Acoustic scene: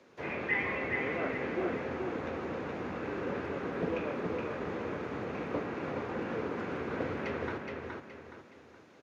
subway